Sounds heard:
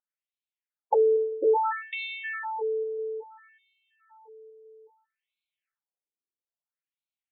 piano, keyboard (musical), musical instrument, music